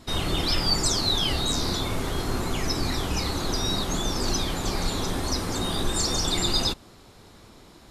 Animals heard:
House Wren, Rufous-collared Sparrow